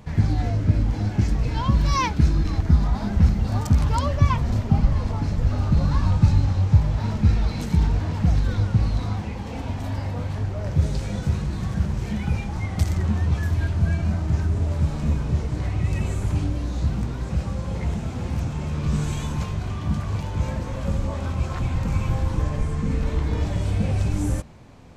Funfair Atmosphere 1 - Heaton Park
Funfair Atmosphere - Heaton Park, Manchester. April 2011
atmosphere, heaton, crowd, funfair, park, people